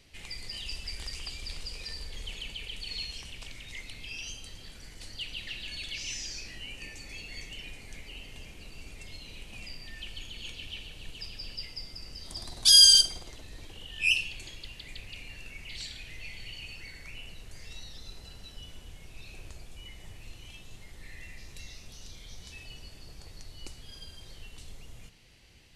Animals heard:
Apapane, Chinese Hwamei, Hawaii Amakihi, Iiwi, Red-billed Leiothrix